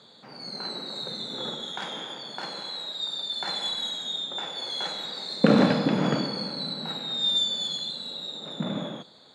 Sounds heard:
fireworks, explosion